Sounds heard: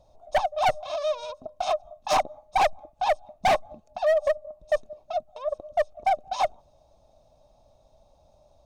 bark, dog, domestic animals and pets, animal